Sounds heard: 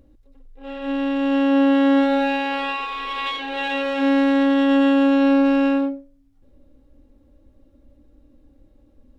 bowed string instrument, musical instrument, music